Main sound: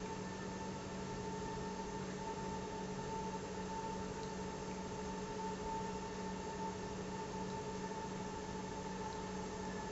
pump